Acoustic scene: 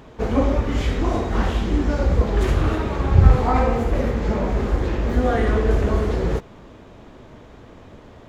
subway station